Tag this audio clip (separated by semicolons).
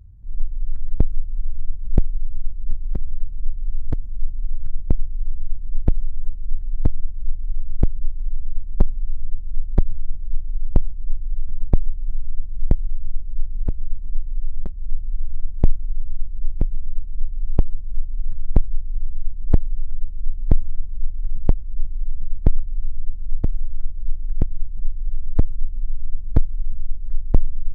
alarm; industrial; loop